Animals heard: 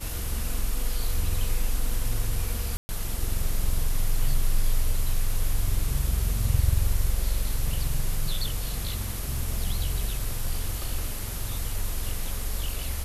Eurasian Skylark